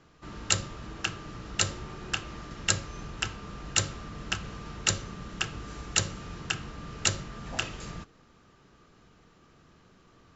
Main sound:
valve